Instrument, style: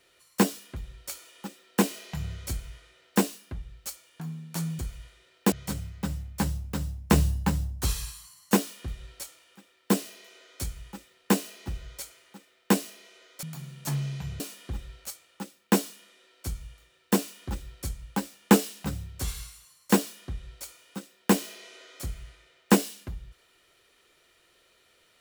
drum kit, rock